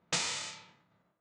Sabian AAX Chinese 3
chinese crash, china, drum kit, drums, crash, percussion cymbals cymbal sample sabian
china, chinese, crash, cymbal, cymbals, drum, drums, kit, percussion, sabian, sample